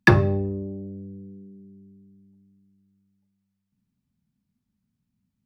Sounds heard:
bowed string instrument, musical instrument, music